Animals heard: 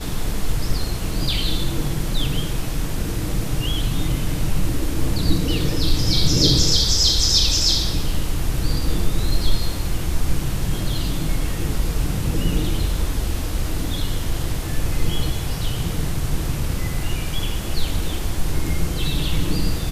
Blue-headed Vireo, Eastern Wood pewee, Hermit Thrush, Ovenbird